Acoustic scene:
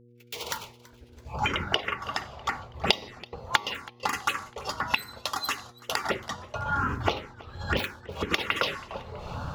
kitchen